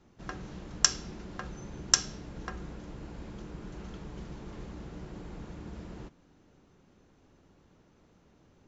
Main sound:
valve